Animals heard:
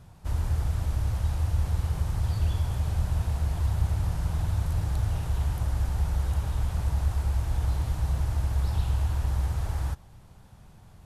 Red-eyed Vireo